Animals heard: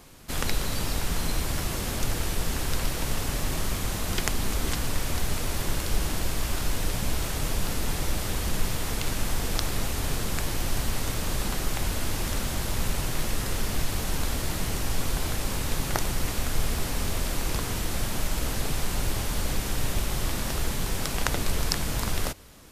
Winter Wren